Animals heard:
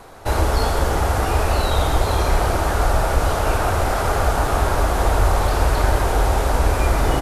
unidentified bird